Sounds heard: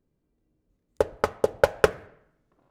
knock, door, wood, domestic sounds and home sounds